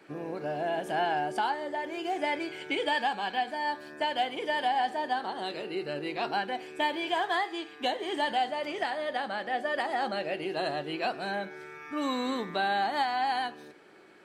Carnatic varnam by Ramakrishnamurthy in Abhogi raaga
Varnam is a compositional form of Carnatic music, rich in melodic nuances. This is a recording of a varnam, titled Evvari Bodhana Vini, composed by Patnam Subramania Iyer in Abhogi raaga, set to Adi taala. It is sung by Ramakrishnamurthy, a young Carnatic vocalist from Chennai, India.
carnatic, carnatic-varnam-dataset, compmusic, iit-madras, music, varnam